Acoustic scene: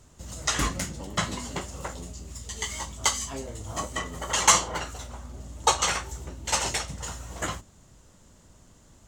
restaurant